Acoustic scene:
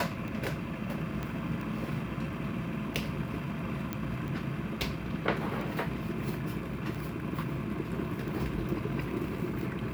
kitchen